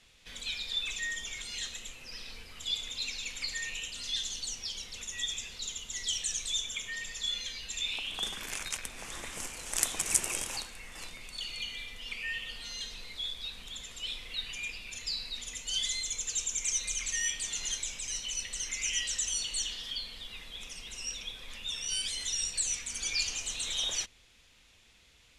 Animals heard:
Apapane, Iiwi, Omao, Warbling White-eye